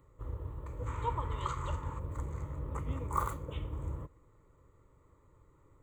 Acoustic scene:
park